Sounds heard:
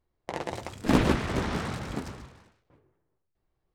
fire, fireworks, explosion